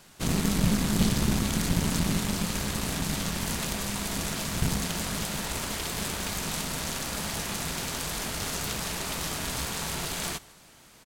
Field recording of heavy, fat rain with not much wind. Three or more really loud distant lightning strikes and rolling thunder. Southeast Louisiana.